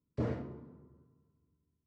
Appliance-Washing Machine-Door-Close-03
The sound of a washing machine's door being closed. This one was shut harder.